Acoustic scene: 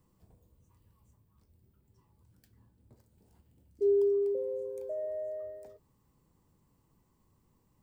elevator